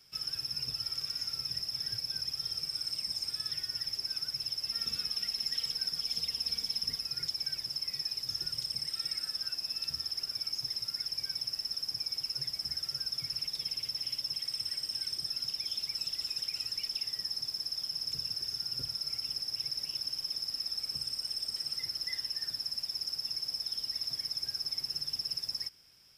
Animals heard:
Red-chested Cuckoo